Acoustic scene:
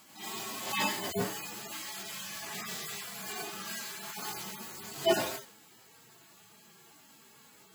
kitchen